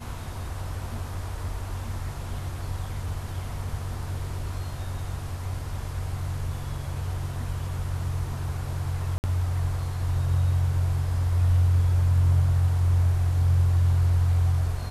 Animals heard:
Black-capped Chickadee